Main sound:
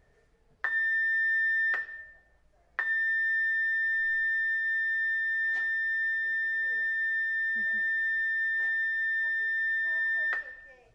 fire alarm